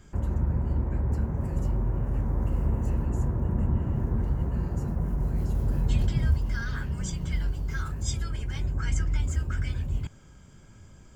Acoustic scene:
car